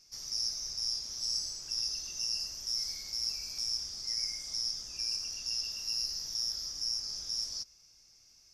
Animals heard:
Collared Trogon, Hauxwell's Thrush